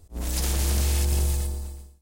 SpaceEngine Start 01
An electric space engine starting sound to be used in sci-fi games, or similar futuristic sounding games. Useful for powering up a space engine, or some other complex device.
videogames, indiedev, futuristic, game, ambient, electronic, engine, sfx, gamedev, spacecraft, video-game, gaming, sci-fi, games, space, electric, gamedeveloping, indiegamedev